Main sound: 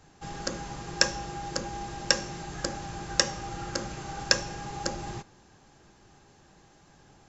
valve